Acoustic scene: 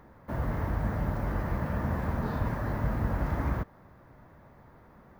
residential area